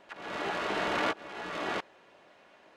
Big Wheel2 140
broken, electronic, experimental, industrial, noise